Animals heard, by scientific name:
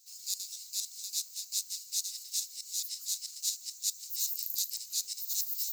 Platycleis affinis